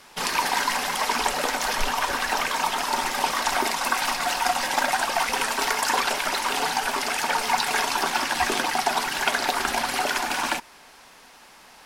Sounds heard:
toilet flush, domestic sounds and home sounds